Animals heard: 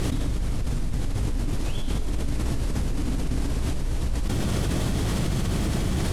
Blue-headed Vireo